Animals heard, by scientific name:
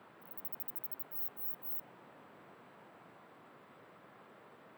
Neocallicrania selligera